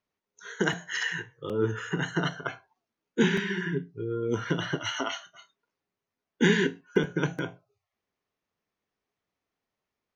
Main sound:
laughter